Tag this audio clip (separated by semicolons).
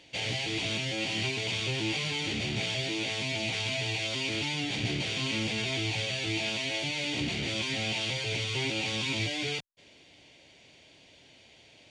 guitar; groove; thrash; metal; rock; heavy